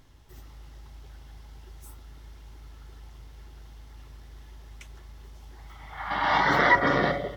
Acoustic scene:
car